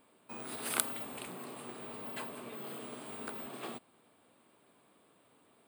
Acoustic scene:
bus